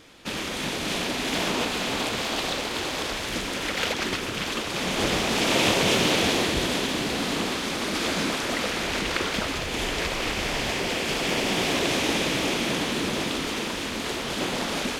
Voimakkaat meren aallot loiskivat kallioilla Suomenlinnassa.
Paikka/Place: Suomi / Finland / Helsinki, Suomenlinna
Aika/Date: 10.09.1971